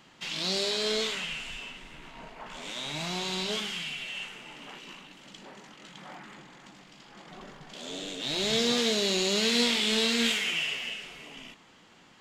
Audio of a large tree branch being sawed with a chainsaw near the University of Surrey lake. I have reduced frequencies below 100Hz due to wind interference. The recorder was approximately 20 meters from the chainsaw.
An example of how you might credit is by putting this in the description/credits:
The sound was recorded using a "Zoom H6 (XY) recorder" on 9th February 2018.